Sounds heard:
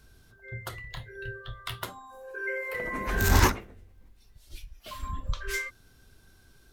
keyboard typing, phone ringing